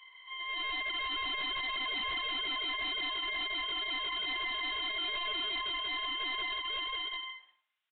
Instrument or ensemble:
viola